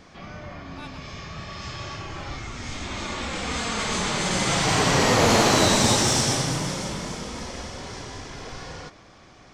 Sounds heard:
fixed-wing aircraft and airplane, aircraft, vehicle